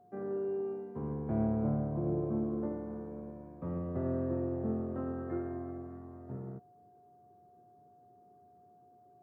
cinematic grand piano mess gdfc
more messing about on a piano in G D F C